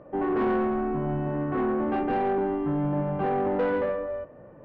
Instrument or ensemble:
solo piano